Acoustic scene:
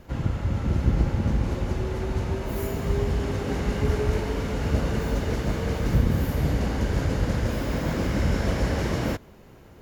subway station